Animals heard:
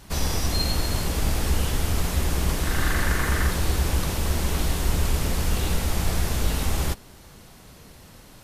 Black-throated Green Warbler, Hairy Woodpecker, Red-eyed Vireo